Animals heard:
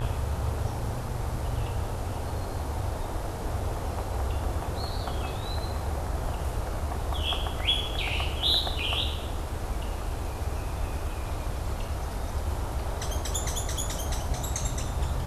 Eastern Wood-Pewee, Hairy Woodpecker, Scarlet Tanager